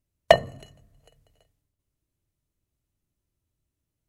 stone on stone impact6
stone falls / beaten on stone